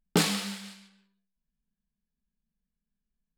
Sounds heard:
snare drum, drum, percussion, musical instrument, music